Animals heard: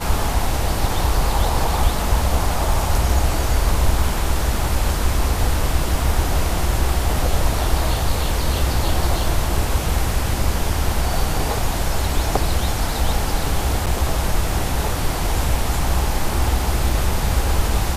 Black-and-white Warbler, Black-throated Green Warbler, Common Yellowthroat, Ovenbird